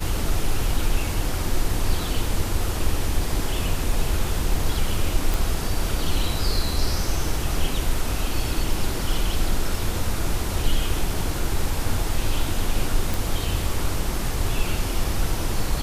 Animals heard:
Black-throated Blue Warbler, Red-eyed Vireo